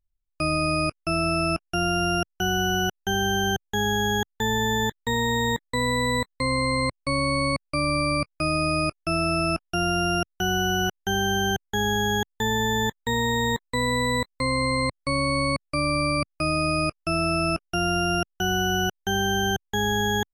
PitchParadox C SineWave Notes Ascending
This is an example of the 'pitch paradox' as notes in a chromatic C scale, listen to the rising pitch, and it seems to keep rising forever, which is impossible, hence the paradox :)
autitory-illusion, pitch, pitch-paradox, rising, shepard-scale, shepard-tone, up